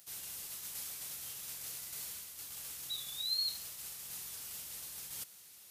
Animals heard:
Eastern Wood pewee